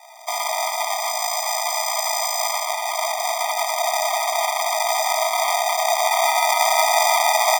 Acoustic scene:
elevator